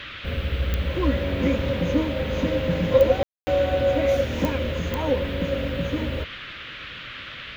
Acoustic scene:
car